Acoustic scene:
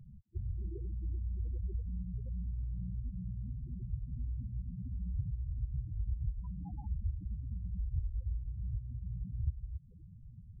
residential area